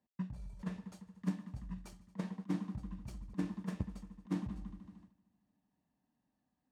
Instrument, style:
drum kit, funk